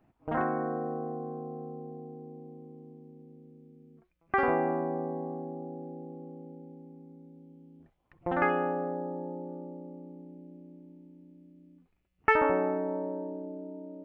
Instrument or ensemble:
electric guitar